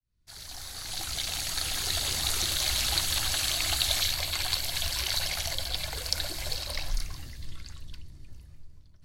cold water tap running water into sink
Cold water tap running into a sink in a public toilet. The microphone used for this was a AKG C1000s condenser mic.
water, environmental-sounds-research